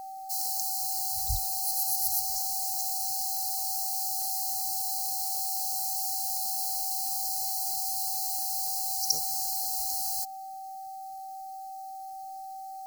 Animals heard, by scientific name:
Platycleis albopunctata